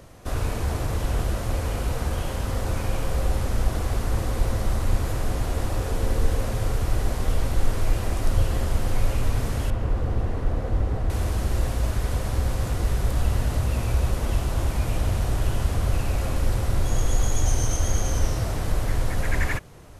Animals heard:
Downy Woodpecker, Red-bellied Woodpecker